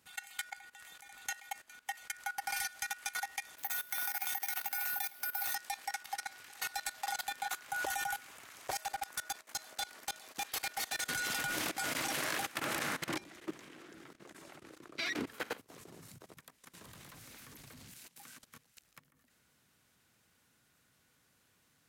Pororeki ja kello, tulo / Reindeer, sledge, sleigh-bell, approaching at a trot in a frost with the bell clanging, stopping, big freeze
Poro ja reki lähestyy ravia ja pysähtyy kohdalle kovassa pakkasessa kello soiden.
Paikka/Place: Suomi / Finland / Inari, Lisma
Aika/Date: 13.01.1977
Aisakello, Christmas, Field-Recording, Finland, Finnish-Broadcasting-Company, Freeze, Frost, Joulu, Lapland, Lappi, Lumi, Pakkanen, Sleigh-Bell, Snow, Soundfx, Suomi, Talvi, Tehosteet, Winter, Yle, Yleisradio